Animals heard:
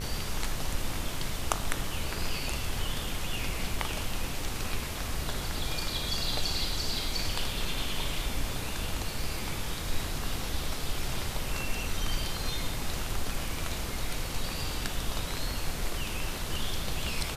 Black-throated Green Warbler, Eastern Wood pewee, Hairy Woodpecker, Hermit Thrush, Ovenbird, Scarlet Tanager